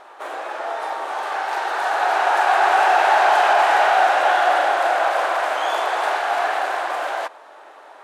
A sound of a cheering crowd, recorded with a Zoom H5.